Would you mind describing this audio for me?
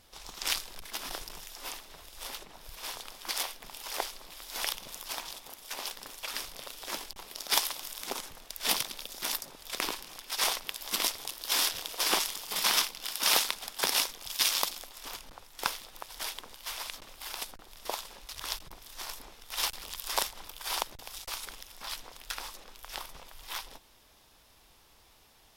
footsteps in forest
Footsteps in the forest
feet, foot, footstep, footsteps, forest, in-the-forest, leaves, litter, step, steps, Step-walking, tree, walk